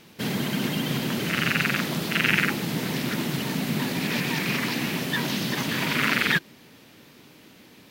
varied marsh ambiance with frog calls, Coot calling, Mallard, Sand-Martin, sheep...
nature, spring, marshes, south-spain, birds, ambiance, field-recording